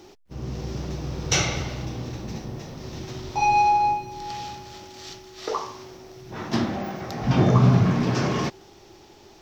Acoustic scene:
elevator